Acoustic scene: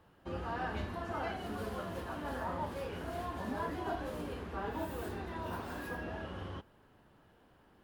restaurant